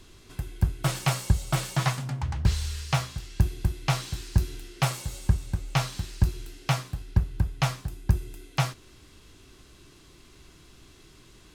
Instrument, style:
drum kit, rock